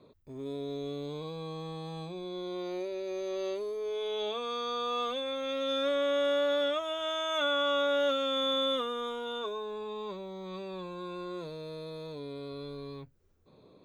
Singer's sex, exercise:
male, scales